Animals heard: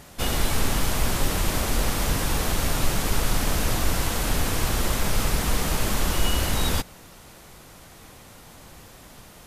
Hermit Thrush